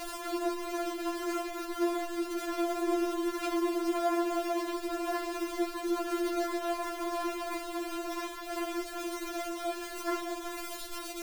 Recycle Bin Roll Stop Plastic Wheel Cement 3
cement, roll